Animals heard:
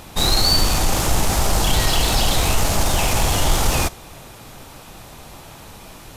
Eastern Wood pewee, Mourning Warbler, Scarlet Tanager